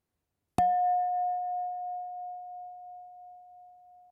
Wine glasses crashing
crashing, glasses, Wine